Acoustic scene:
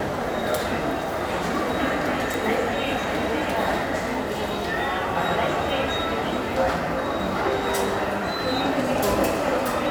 subway station